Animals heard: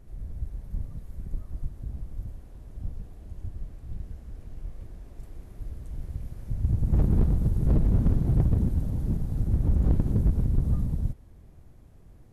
Canada Goose